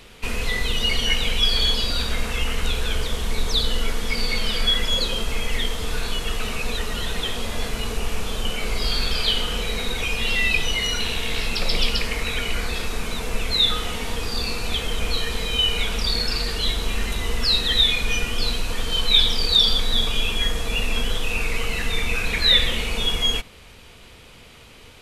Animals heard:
Apapane